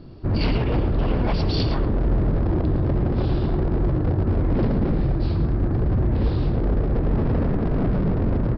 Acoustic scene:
car